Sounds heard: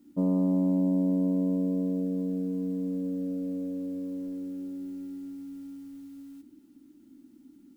keyboard (musical), musical instrument, music